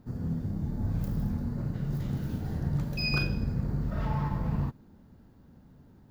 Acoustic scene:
elevator